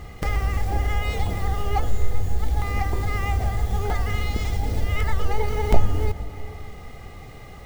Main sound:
mosquito